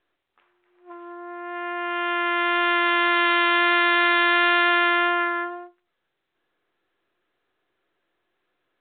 Part of the Good-sounds dataset of monophonic instrumental sounds.
instrument::trumpet
note::F
octave::4
midi note::53
good-sounds-id::2921
Intentionally played as an example of bad-dynamics-errors